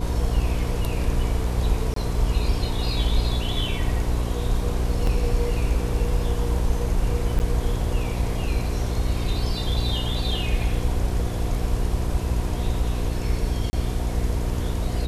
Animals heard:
Gray Catbird, Tufted Titmouse, Veery